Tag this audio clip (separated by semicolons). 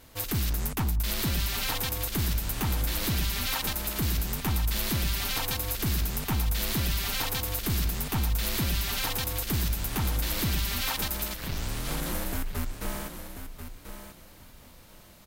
space; dance